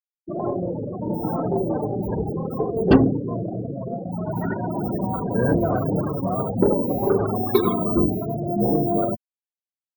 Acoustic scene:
cafe